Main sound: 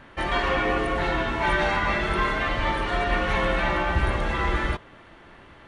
bell